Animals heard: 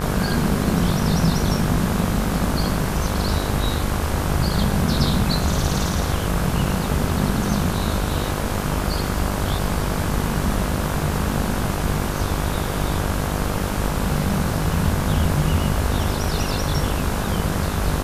Dusky Flycatcher, Fox Sparrow, MacGillivray's Warbler, Mountain Chickadee, Mountain Quail, Western Tanager